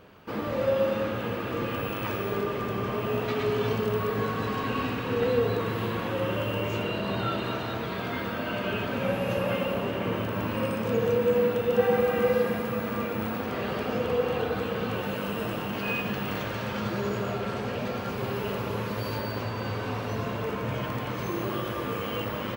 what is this
Century Square, Shanghai at Night
Field recording of late night music from bars in Century Square, Shanghai. Recorded on a Cannon D550.
music, urban, horn, taxi, city, traffic, field-recording, party, china